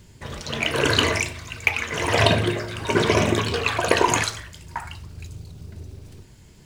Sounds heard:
bathtub (filling or washing), domestic sounds and home sounds